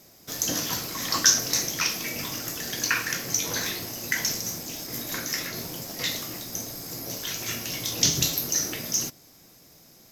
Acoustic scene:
restroom